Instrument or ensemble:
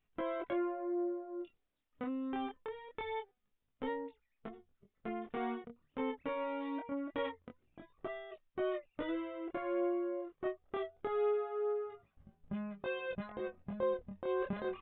acoustic guitar